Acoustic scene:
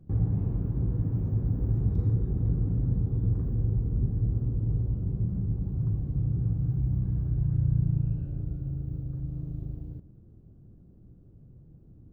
car